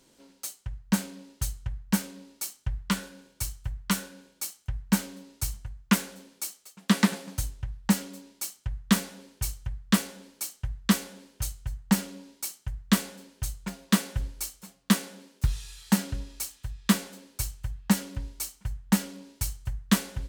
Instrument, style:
drum kit, rock